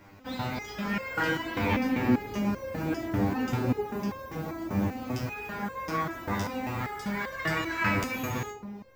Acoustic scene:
park